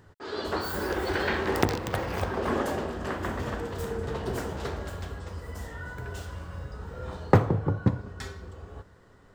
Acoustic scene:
restaurant